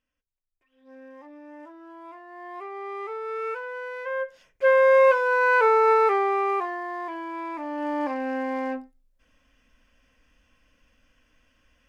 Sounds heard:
wind instrument and woodwind instrument, musical instrument, music